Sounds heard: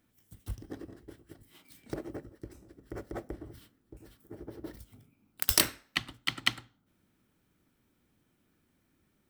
keyboard typing